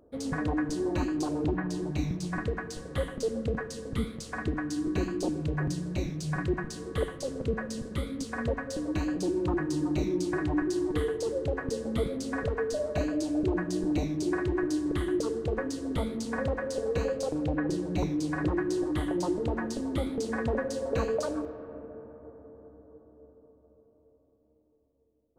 Day 5 5th July AlienXXX Nostromo
Day 5. A loop made from bits of these sounds by AlienXXX:
The name, you ask? I was trying to remember the name of the Novakill VST promoted in dare-39. But 'Nostromo' got there first, and then I found it was coincidental.
Edited in Audacity- reverb added.
This is a part of the 50 users, 50 days series I am running until 19th August- read all about it here.